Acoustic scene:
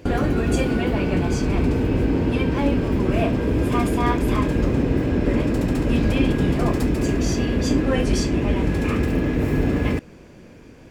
subway